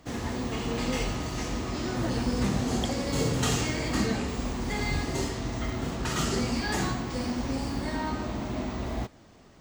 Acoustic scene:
cafe